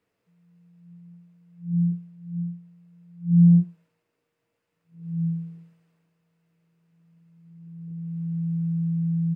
mic tap+mid larsen
microphone tap with ambient sound and mid frequency larsen effects.
Recorded with Rode NTG2 connected to Motu Ultralite MK4
record, microphone, studio, ambient, larsen, mic, frequence, field-recording